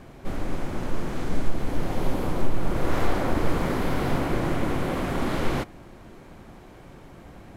wind and sea 02
The noise of the wind and the Baltic Sea.
The record was not edited in soft.
Baltic, sea, weather